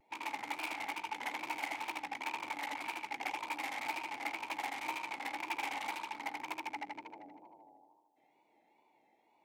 Rhythmic, low pitched noise pulses with vocal formant filtering, reverberant spectral sweep at end.
sci-fi, sound-effect, horror, synth